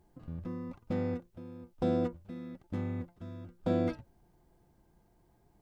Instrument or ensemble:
acoustic guitar